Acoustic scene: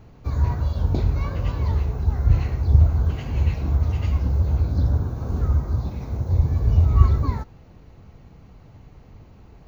park